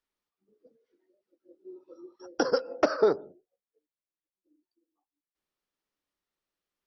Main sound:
cough